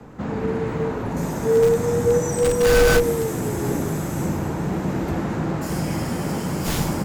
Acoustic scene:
street